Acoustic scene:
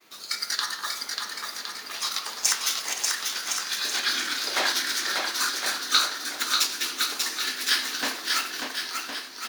restroom